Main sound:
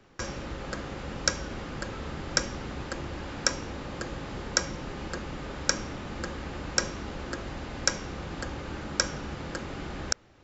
valve